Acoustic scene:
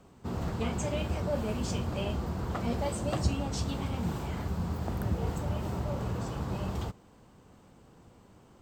subway